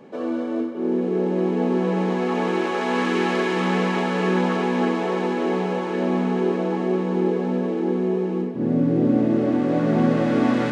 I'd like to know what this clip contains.
A warm and full pad. A complex chord transposed down 4 times.
123bpm
123bpm, 8bars, Blaze, Bright, Chord, Complex, Pad, Warm